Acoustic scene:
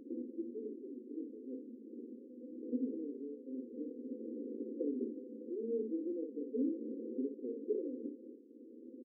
car